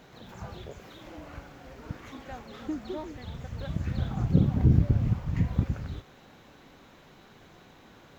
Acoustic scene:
park